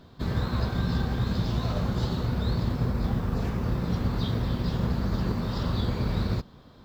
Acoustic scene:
residential area